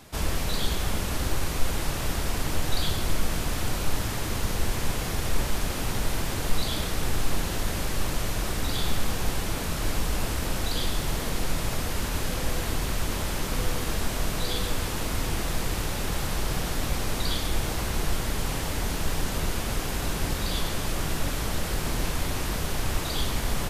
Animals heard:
Yellow-bellied Flycatcher